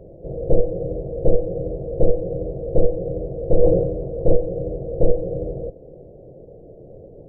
STM3 thumper 3
Same as thumper_1 except more very deep but faint bass. The mids hit a little harder.
beat, under-water